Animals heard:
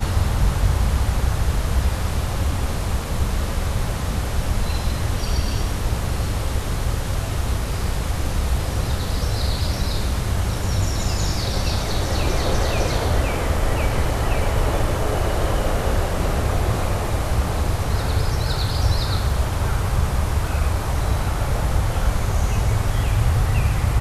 American Crow, Common Yellowthroat, Eastern Towhee, Northern Cardinal, Ovenbird, Yellow Warbler